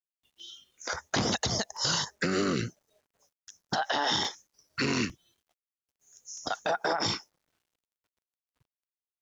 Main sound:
throat clearing